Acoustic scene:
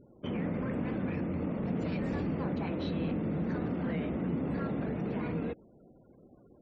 subway